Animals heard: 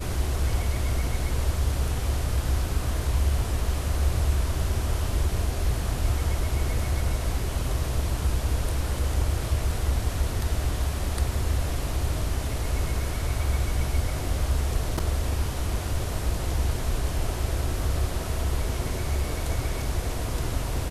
White-breasted Nuthatch